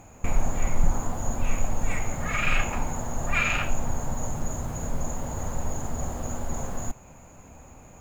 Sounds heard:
frog, wild animals, animal